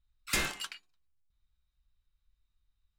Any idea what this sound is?
A metal trap being triggered sound to be used in fantasy games. Useful for all kinds of physical traps surprising victims.
epic, game, gamedev, gamedeveloping, gaming, indiedev, indiegamedev, metal, sfx, trap, video-game, videogames